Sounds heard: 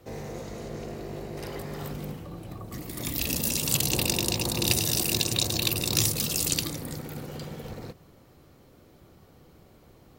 coffee machine, running water